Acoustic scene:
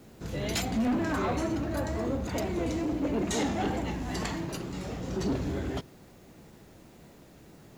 restaurant